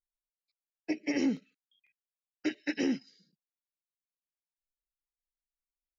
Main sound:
throat clearing